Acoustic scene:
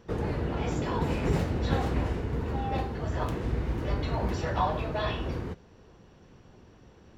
subway